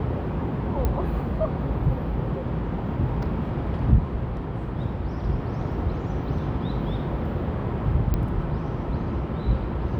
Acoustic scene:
park